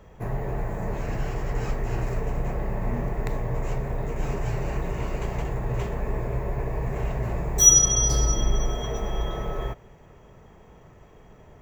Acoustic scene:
elevator